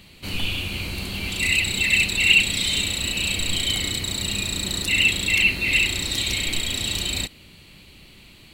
A recording made around 5 AM in early April....the peaceful but yet exhilirating ambience of Spring birds and crickets. There is an ocassional cricket who sounds like he literally must have been sitting point-blank in front of my microphone - a great surprise, you can literally hear his wings stridulating. Recorded using the Handy Zoom H4N and the built-in stereo mics.
ambience, birds, crickets, early-morning, field-recording, forest, katydid, nature, nature-scape, peaceful, pleasant, serene, sound-scape, spring, woods